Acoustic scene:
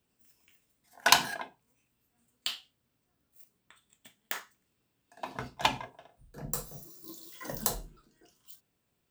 restroom